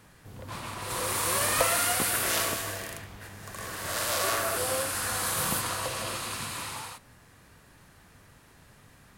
door hinge
Recording of the hinge of a door opening and closing at an underground corridor at UPF Communication Campus in Barcelona.